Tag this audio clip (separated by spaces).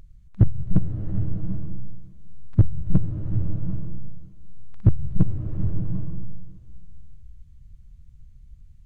heart heart-beat heartbeat human panic stethoscope